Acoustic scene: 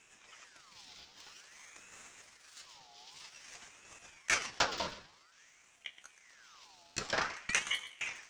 kitchen